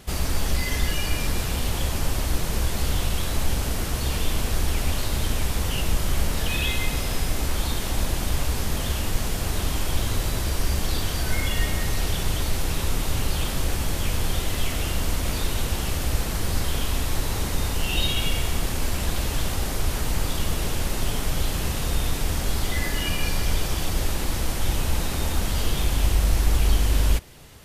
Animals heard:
Red-eyed Vireo, Scarlet Tanager, Wood Thrush, Yellow-rumped Warbler